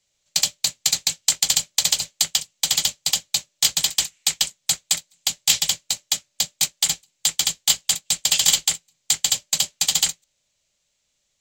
Clicks (Technology)
The clicks originated from a machine at a local grocery store where a device checks the temperature and humidity of fruits and vegetables, thought it was a unique sound that can depict computers crunching numbers.
Recorded with Samsung Galaxy Edge 7 and edited with Cakewalk by Bandlab